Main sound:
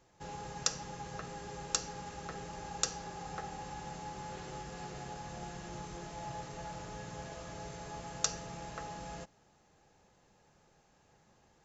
valve